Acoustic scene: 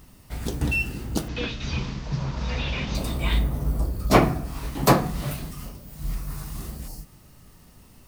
elevator